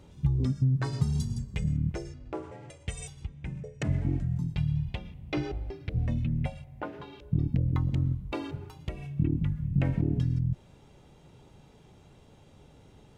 An 80bpm bass and drum loop, my fender precision thru an envelope filter and a simple drum program tweaked to death with filters..get down with your bad self
80bpm, loop, funky, drum, bass